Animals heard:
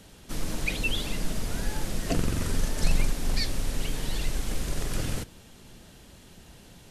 Chinese Hwamei, Hawaii Amakihi, House Finch